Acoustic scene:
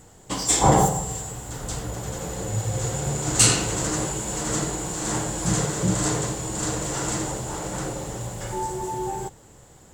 elevator